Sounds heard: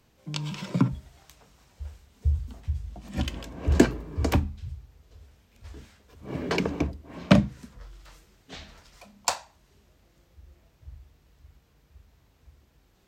footsteps, light switch, phone ringing, wardrobe drawer open close